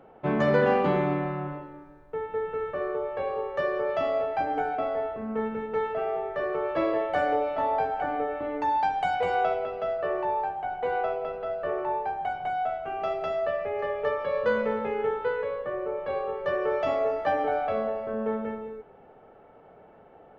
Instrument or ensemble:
solo piano